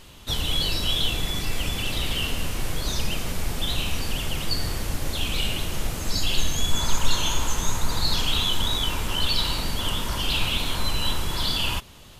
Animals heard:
Black-and-white Warbler, Black-capped Chickadee, Eastern Wood pewee, Red-eyed Vireo, Scarlet Tanager, Veery, Yellow-bellied Sapsucker